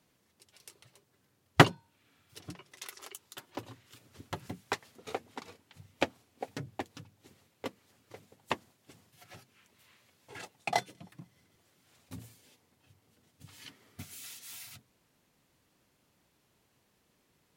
knocking wooden door and moving things over wooden surface